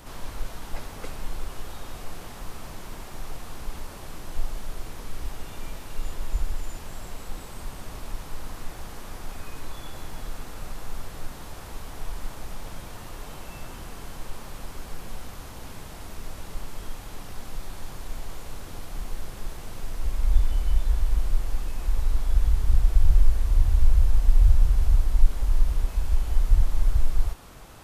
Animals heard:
Golden-crowned Kinglet, Hermit Thrush